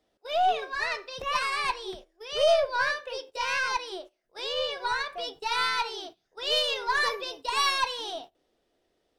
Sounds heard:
singing, human voice